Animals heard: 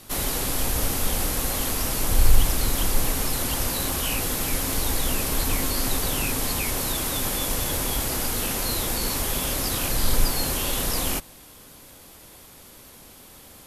Eurasian Skylark